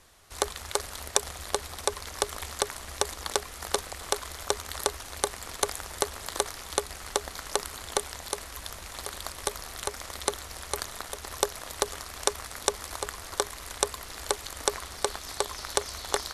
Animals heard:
Ovenbird